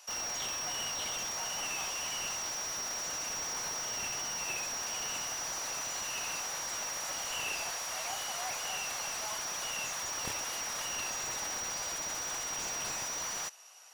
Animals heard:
Kikuyu White-eye